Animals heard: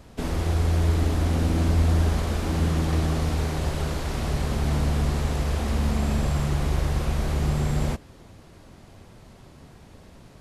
Cedar Waxwing